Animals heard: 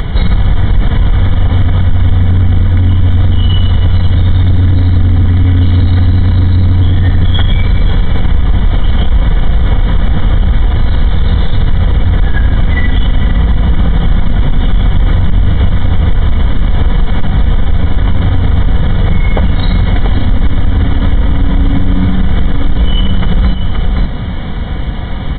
Black-throated Blue Warbler, Hermit Thrush, Red-eyed Vireo, Winter Wren